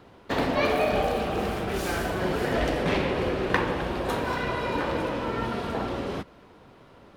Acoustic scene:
crowded indoor